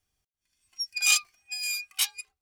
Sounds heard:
dishes and pots and pans, domestic sounds and home sounds